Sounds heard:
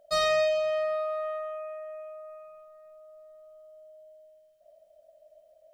keyboard (musical), musical instrument, music